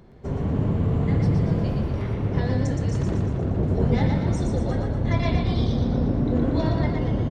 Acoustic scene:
bus